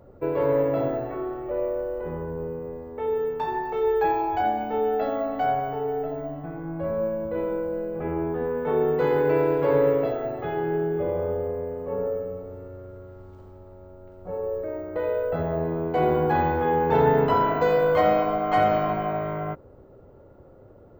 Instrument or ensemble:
solo piano